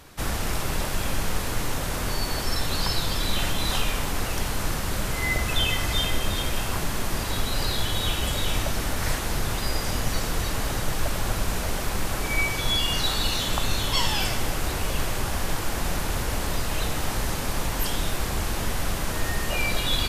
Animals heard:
Blackburnian Warbler, Eastern Chipmunk, Hermit Thrush, Veery, Yellow-bellied Sapsucker